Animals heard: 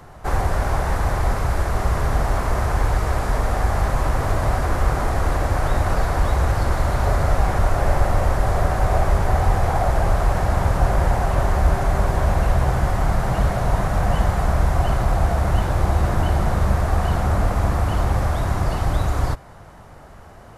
American Goldfinch